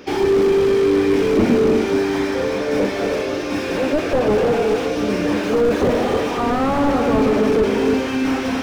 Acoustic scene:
restaurant